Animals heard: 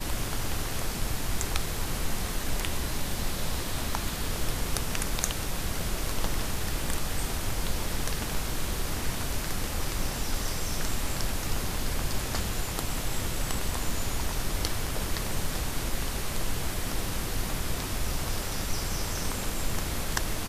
Blackburnian Warbler, Golden-crowned Kinglet